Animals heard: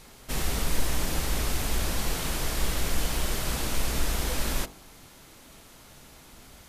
Mourning Dove